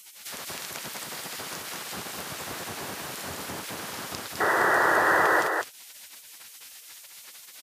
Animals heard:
Black-throated Green Warbler